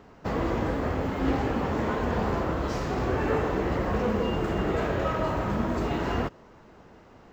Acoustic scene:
crowded indoor